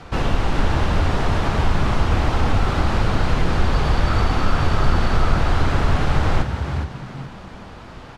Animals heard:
Dark-eyed Junco